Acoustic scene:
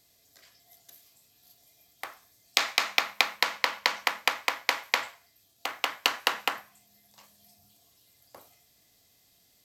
kitchen